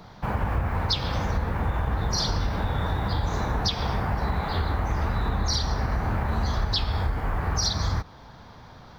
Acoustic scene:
park